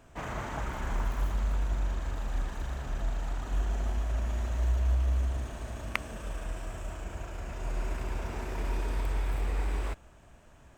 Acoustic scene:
street